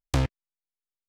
Synth Bass 017
A collection of Samples, sampled from the Nord Lead.
bass, lead, nord, synth